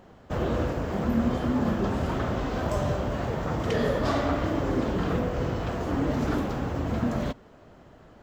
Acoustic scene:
crowded indoor